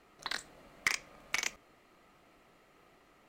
click roll
multiple click sounds with tongue
click, roll